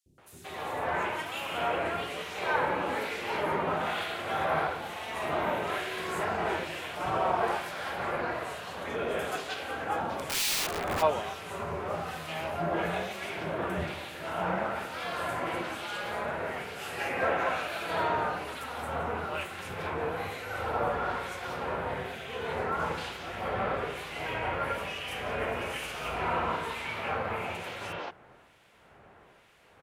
This is 12-22-07, outside The Pantages Theatre, Hollywood, CA.
ambiance, ambling, cheering, crowd, loud, people, street, theatre